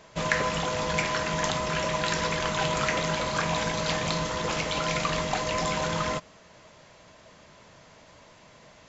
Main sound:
pump